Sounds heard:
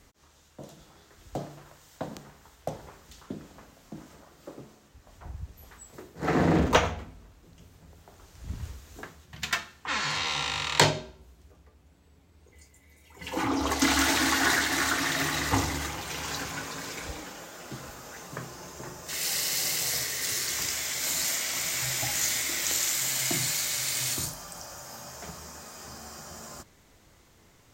door open close, footsteps, running water, toilet flushing